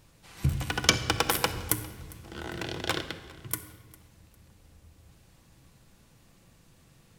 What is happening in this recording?
By request.
Foley sounds of person sitting in a wooden and canvas folding chair. 7 of 8. You may catch some clothing noises if you boost the levels.
AKG condenser microphone M-Audio Delta AP